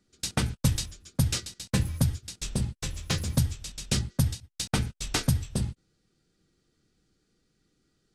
dnb 10 BREAK3
Simple Drum and Bass pattern template.